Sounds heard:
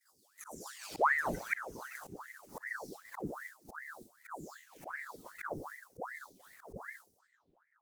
walk and footsteps